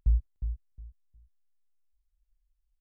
Free Kick drum made with drum synth